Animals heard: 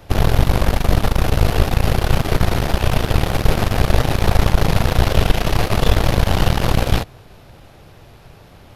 Scarlet Tanager